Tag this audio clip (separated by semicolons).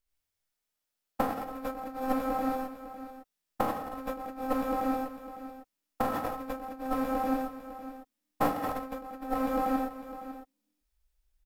120BPM; ConstructionKit; dance; electro; electronic; loop; rhythmic; synth